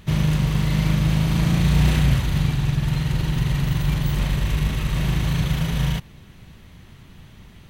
LS 34218 PH Tricycle
Ride a tricycle in the small streets of Manila, Philippines. (binaural, please use headset for 3D effect)
I made this recording while riding a tricycle for a short trip in the smalls streets of Manila, Philippines.
A tricycle is a cheap transportation usually used by many Filipino people for short trips. It consists in a small motorbike with a side-car.
Here, you’re in the side-car. You can hear the engine of the tricycle, and sounds coming from the surrounding.
Recorded in January 2019 with an Olympus LS-3 and Soundman OKM I binaural microphones (version 2018).
Fade in/out and high pass filter at 80Hz -6dB/oct applied in Audacity.
accelerate, accelerating, acceleration, ambience, atmosphere, binaural, city, engine, field-recording, Manila, motorcycle, Philippines, ride, soundscape, street, town, travel, tricycle, trip, vehicles